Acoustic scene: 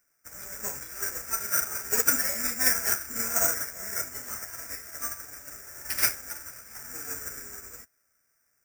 cafe